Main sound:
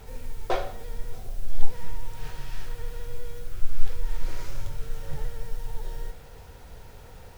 mosquito